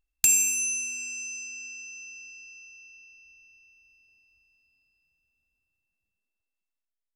Basic triangle sample using wooden mallet.
Recorded using a Rode NT5 and a Zoom H5.
Edited in ocenaudio.
It's always nice to hear what projects you use these sounds for.